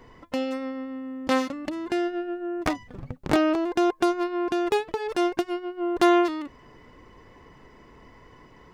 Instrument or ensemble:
acoustic guitar